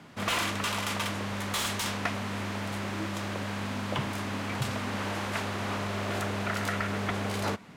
Kochendes Wasser auf Herd
this crackling noise came when some hot water got out of the pot while i was cooking water for my noodles :) sounds a little bit like electricity though